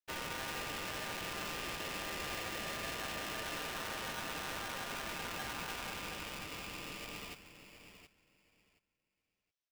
This is a recording of cars travelling over a bridge with a open steel mesh on it's surface.
lowhum, steeldeck